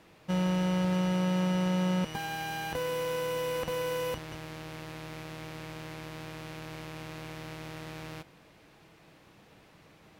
broken atm
This ATM is supposed to talk to blind users when they plug headphones. Unfortunatelly, it sounds like some game from 90s. The most interesting part is when you get the money - rising tones, beeps and stuff. Recorded dyrectly via audio jack cable.
atm, bank, beep, buzz, money